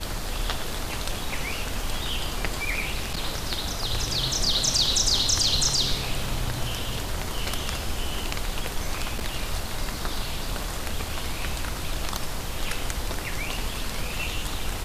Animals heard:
Ovenbird, Scarlet Tanager